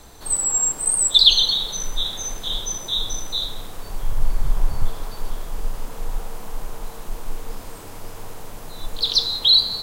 A spring day in late March 2008 at Skipwith Common, Yorkshire, England. The sounds of a chaffinch, a Great Tit, a wren and general woodland sounds including a breeze in the trees and distant traffic.